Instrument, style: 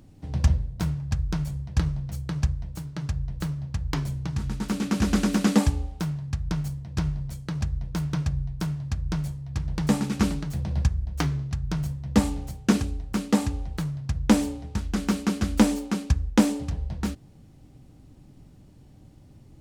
drum kit, jazz